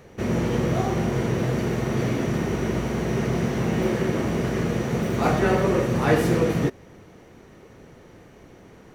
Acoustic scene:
cafe